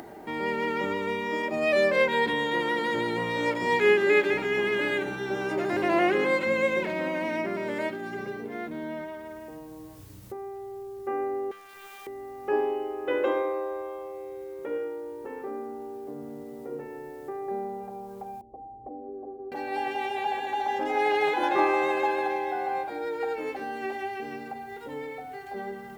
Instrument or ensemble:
accompanied violin